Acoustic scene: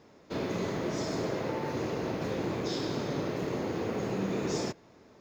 subway station